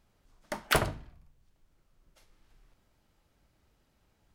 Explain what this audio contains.
garage door shutting
Shutting the door from the house to the garage.
click, wooden